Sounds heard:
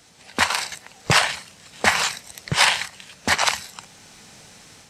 walk and footsteps